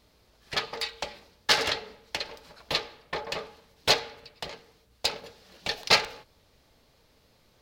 Walking up and down aluminum ladder. Recorded on EVO 4G LTE phone.